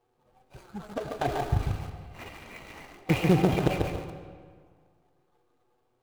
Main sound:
laughter